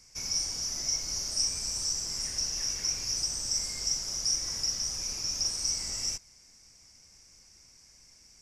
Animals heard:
Buff-breasted Wren, Hauxwell's Thrush